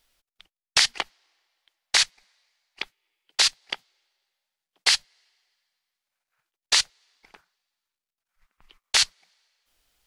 Aerosol Spray.L
The sound of an aerosol bottle being sprayed
sound-effect, Spray, Spritz